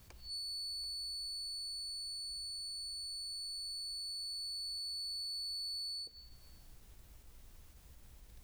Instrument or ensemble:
accordion